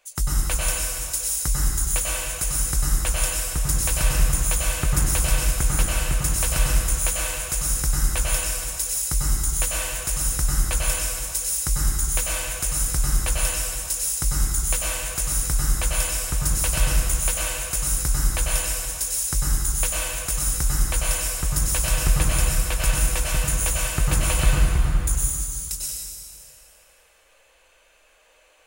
Funky groove 1
This is a 32 bar long hiphop beat with traces of funk and reggae influences in it. The loop has 5 different parts or patterns so to say. The last bar in it contains the samples one by one.
funk, beat, hihat, kick, backbeat, swinging